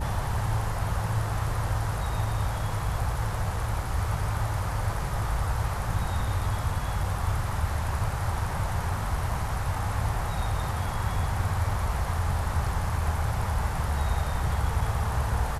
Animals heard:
Black-capped Chickadee